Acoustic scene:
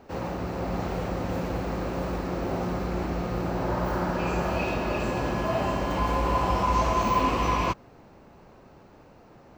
subway station